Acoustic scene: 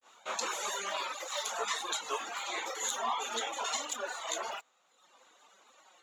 restaurant